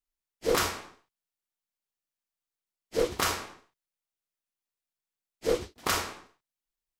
Whip Sound
attack, bruise, cowboy, foley, masochism, masochistic, model, pain, pain-giving, pleasure, punish, punishment, rome, sadism, sadistic, skin, slave, sm, smack, torture, west, whip, wild